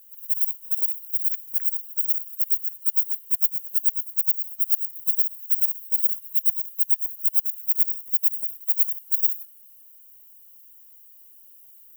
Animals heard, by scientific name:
Platycleis intermedia